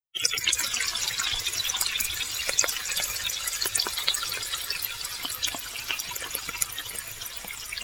Water evaporating once dropped onto a hot pan - take 3.